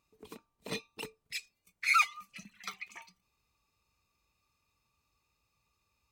The lid being screwed on a metal drink bottle